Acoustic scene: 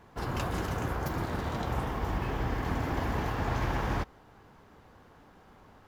residential area